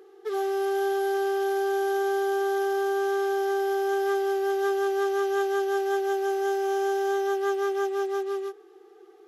Flute Dizi C 067 G5
Flute Dizi C all notes + pitched semitones
C, Dizi